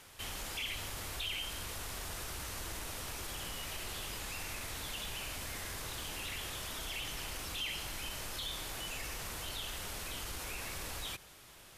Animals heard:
Hermit Warbler, Orange-crowned Warbler, Western Tanager